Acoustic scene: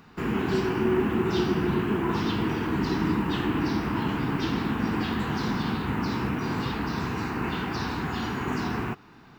residential area